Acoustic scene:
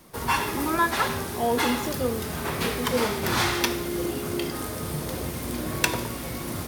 restaurant